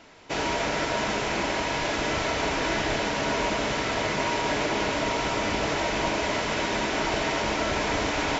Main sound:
fan